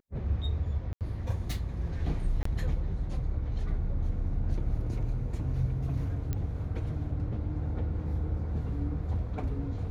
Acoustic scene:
bus